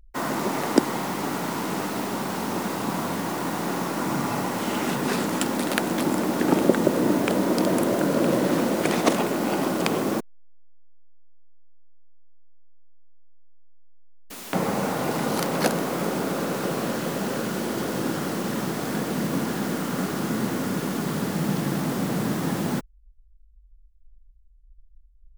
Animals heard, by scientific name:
Chorthippus biguttulus